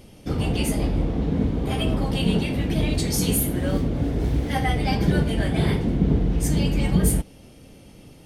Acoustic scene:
subway